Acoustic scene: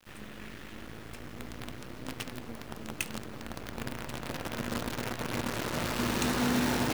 street